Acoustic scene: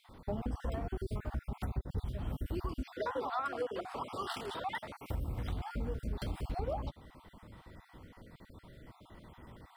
park